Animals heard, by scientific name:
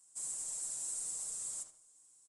Conocephalus fuscus